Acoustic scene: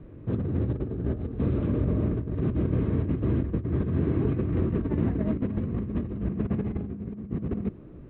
subway